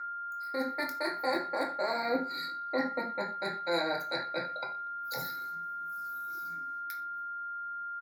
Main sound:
laughter